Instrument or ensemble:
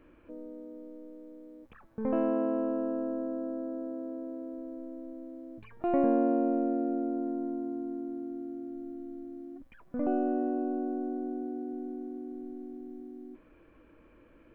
electric guitar